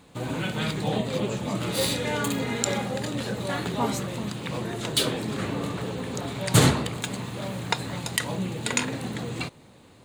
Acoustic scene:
crowded indoor